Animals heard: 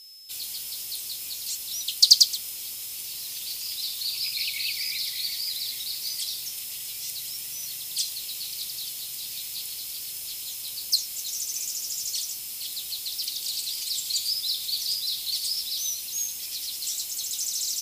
Brown-crowned Tchagra, Purple Grenadier, Red-faced Crombec